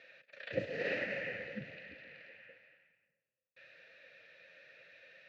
A spell sound to be used in fantasy games. Useful for reviving the dead - in an evil way.
fairy, fantasy, indiedev, videogames, epic, witch, wizard, indiegamedev, video-game, gaming, magical, spell, rpg, gamedev, magician, game, magic, gamedeveloping, game-sound, effect, sfx